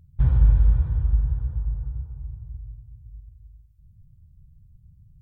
COPLAND DRUM 01
I wanted a drum which was like the huge drums used in "Fanfare For The Common Man" by Aaron Copland (not the rocky ELP version from the seventies). This is a floor tom slowed down with reverb from an AKG BX20e and some compression.
surdo, copland, timpani, fanfare, man, taiko, common, cinematic, drum, miles